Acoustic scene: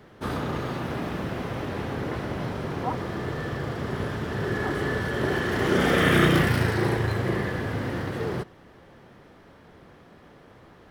street